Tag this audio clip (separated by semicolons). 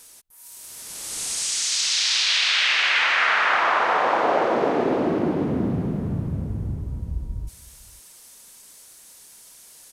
atmosphere; techno